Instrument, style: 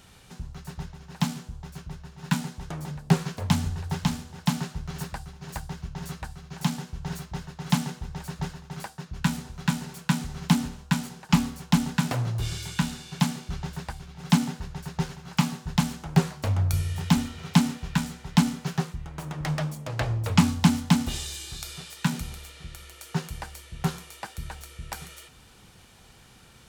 drum kit, latin